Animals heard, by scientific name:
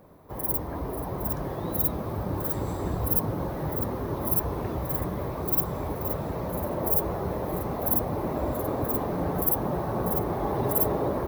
Pholidoptera griseoaptera